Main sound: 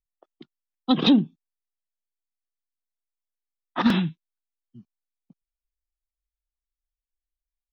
sneeze